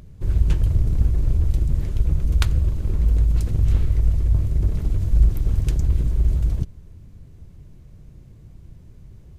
large olivetree logs burning, no crackling /troncos de olivo ardiendo, casi no crepitan
house, andalucia, south-spain, nature, field-recording